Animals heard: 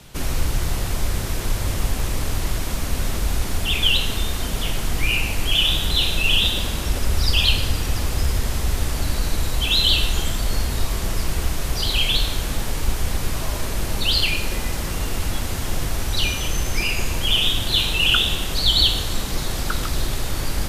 Black-throated Green Warbler, Blackburnian Warbler, Red-eyed Vireo, Scarlet Tanager, Winter Wren